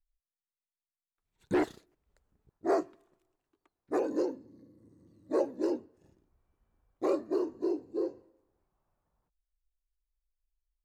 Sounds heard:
bark, dog, domestic animals and pets, animal